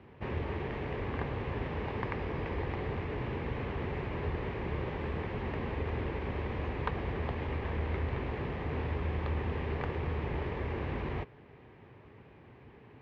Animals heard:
Yellow-rumped Warbler